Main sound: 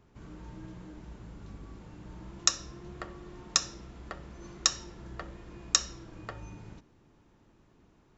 valve